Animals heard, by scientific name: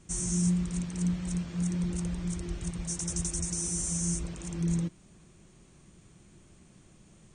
Pauropsalta mneme